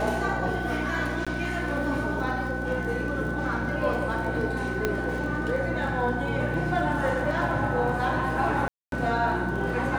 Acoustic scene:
crowded indoor